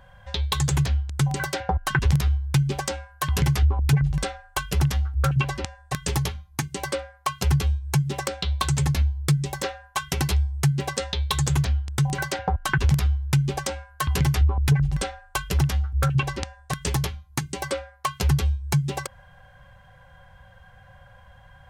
warped djembe mgreel
Formatted for the Make Noise Morphagene.
This reel consists of a spliced drum loop. The final splice is the whole loop without any splices.
Djembe samples, recorded by me, processed with filters and modulated delays.